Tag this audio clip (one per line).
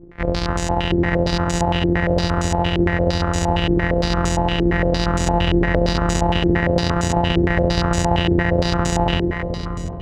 start
engine
shutdown